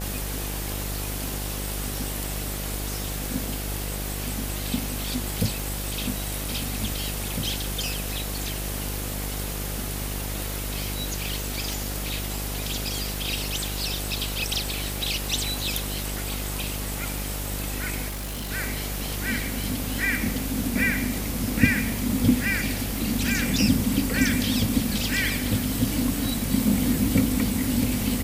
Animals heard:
White-bellied Go-away-bird, White-browed Sparrow-Weaver